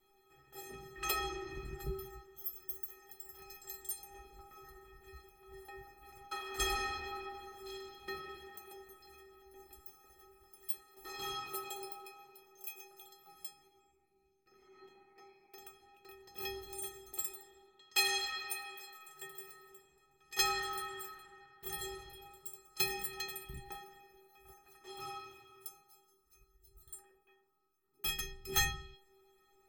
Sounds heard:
door open close, footsteps, keyboard typing, keychain